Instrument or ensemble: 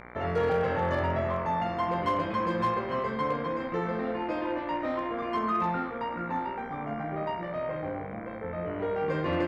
solo piano